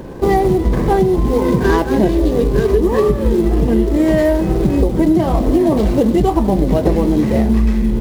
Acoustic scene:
restaurant